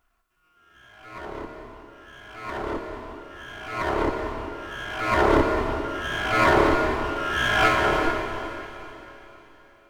Plughole 1 longest and delay reversed
Synthetic sound out of propellerhead reason 5.1